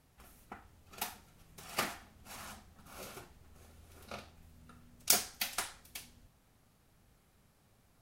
person typing on typewriter
Unpacking my brailer and putting paper in, then typing.
education, prep, preparations, school, type, typing, unpack, work, writing